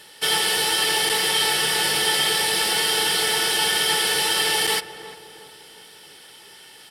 Created using spectral freezing max patch. Some may have pops and clicks or audible looping but shouldn't be hard to fix.
Perpetual, Soundscape, Freeze, Atmospheric